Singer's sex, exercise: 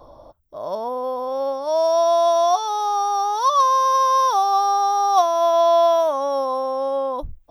female, arpeggios